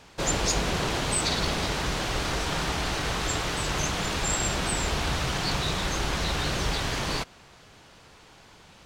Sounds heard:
thunder, rain, water, thunderstorm